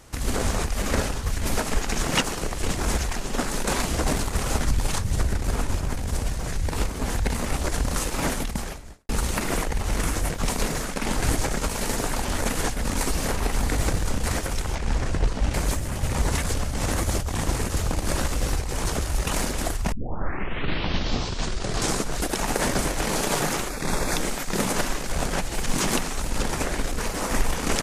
persone che camminano sulla neve
People walking on fresh snow